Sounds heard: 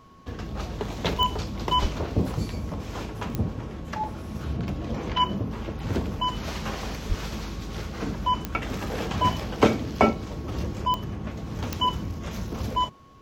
bell ringing